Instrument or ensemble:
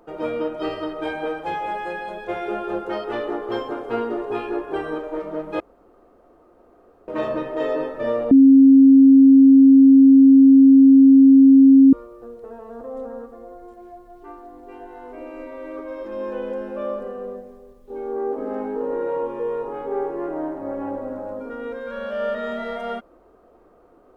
wind octet